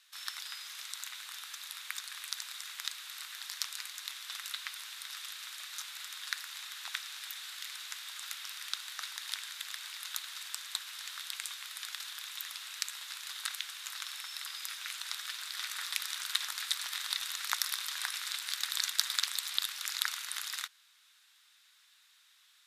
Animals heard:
Black-throated Green Warbler